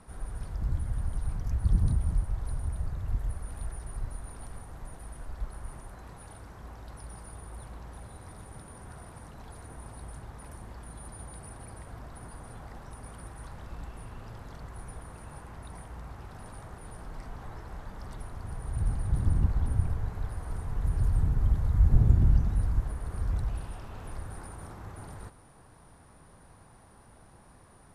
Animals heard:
Red-winged Blackbird, Tufted Titmouse